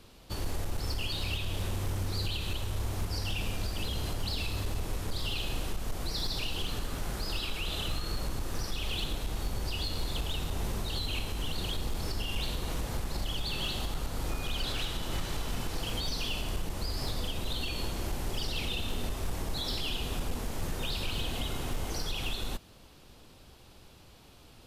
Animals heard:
Eastern Wood pewee, Hermit Thrush, Red-eyed Vireo